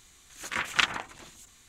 Page turn/flip